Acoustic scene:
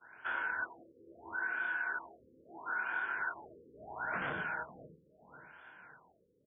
restroom